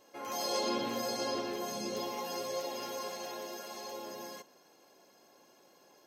creepy backround noize with FX
backround, creepy, haloween, music, nozie